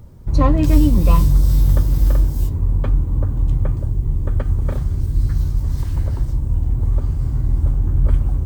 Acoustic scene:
car